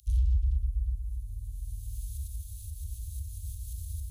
bass drum
Japan, bass, ancient, drum, Japanese, start, war